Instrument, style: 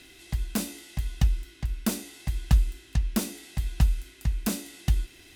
drum kit, rock